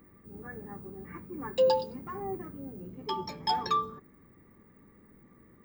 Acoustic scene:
car